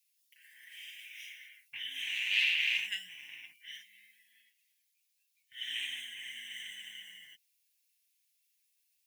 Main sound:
sigh